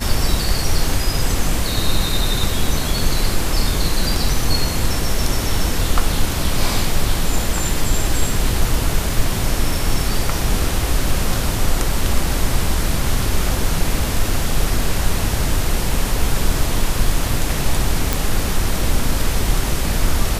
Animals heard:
Black-throated Green Warbler, Golden-crowned Kinglet, Ovenbird, Winter Wren